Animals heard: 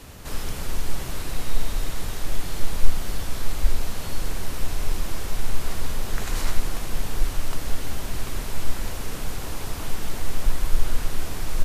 Winter Wren